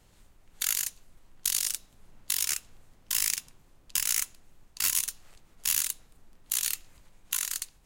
Sound of mechanic rattle